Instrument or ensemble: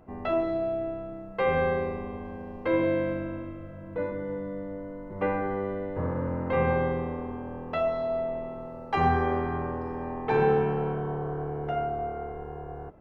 solo piano